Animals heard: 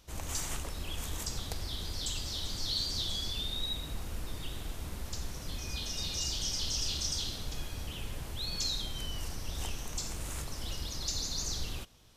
Black-throated Blue Warbler, Chestnut-sided Warbler, Eastern Chipmunk, Eastern Wood pewee, Hermit Thrush, Ovenbird, Red-eyed Vireo